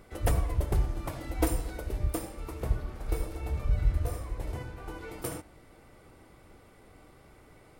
medieval sounding music edinburgh
Street band in old city Edinburgh Scotland. Very medieval sounding.
city, field-recording, soundscape, music, street, ambience, people